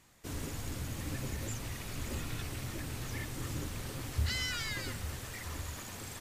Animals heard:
Hadada Ibis